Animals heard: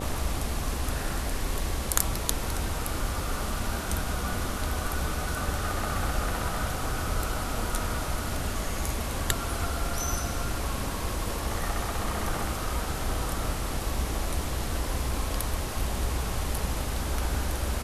Canada Goose, Downy Woodpecker